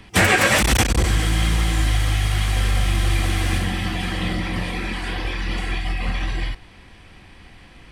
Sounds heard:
engine starting, car, motor vehicle (road), vehicle, engine